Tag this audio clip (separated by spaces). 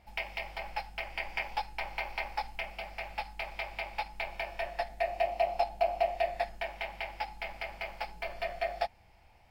spatial bottle panning beatbox